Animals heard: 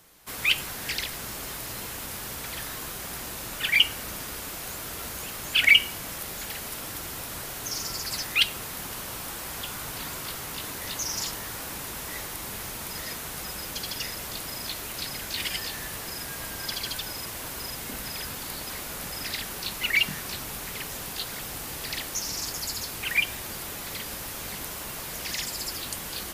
Common Bulbul, Mariqua Sunbird, Purple Grenadier